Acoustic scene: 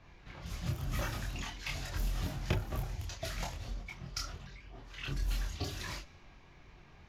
kitchen